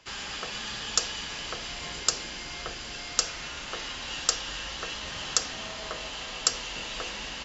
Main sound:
valve